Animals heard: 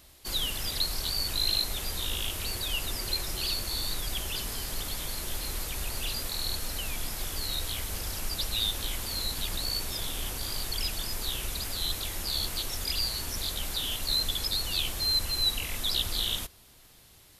Eurasian Skylark